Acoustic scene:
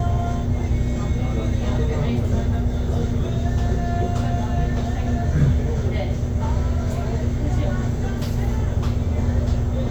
bus